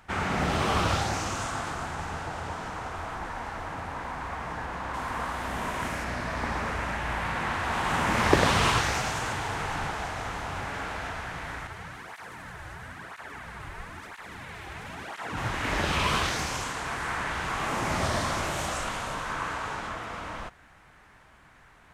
traffic highway light soft car pass bys over dividers nearby kinda ghostly Mercier Bridge3
dividers, Bridge, highway, pass, traffic, Mercier, car, soft, ghostly, bys, light